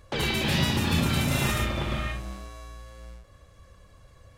$417.293 bpm 360 McBenderfudge2Pandaballoon
avant-garde, experimental